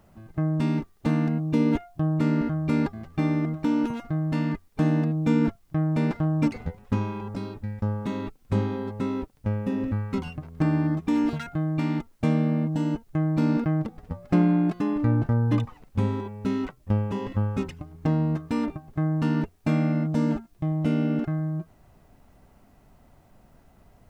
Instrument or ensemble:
acoustic guitar